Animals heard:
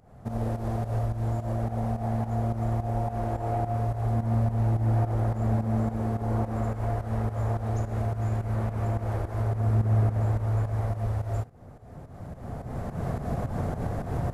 Black-capped Chickadee